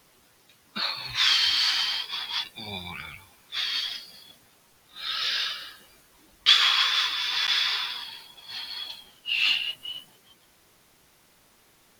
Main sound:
sigh